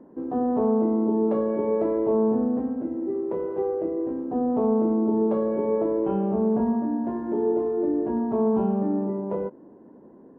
Piano loops 052 octave down short loop 120 bpm
120bpm, reverb, music, samples, loop, simplesamples, free, Piano, 120, simple, bpm